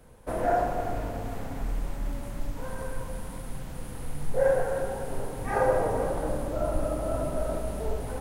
stray dogs
A very common street summer night ambiance for a street in Bucharest. You can also hear the crickets sounds.
night, bucharest, barking, dogs, crickets, street